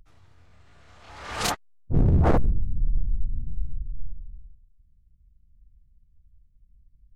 Ship into hyperspace
a space ship starting up and going into hyperspace
Sci, Fi, Game, Sound, Effect